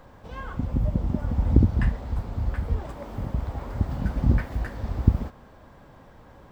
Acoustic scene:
residential area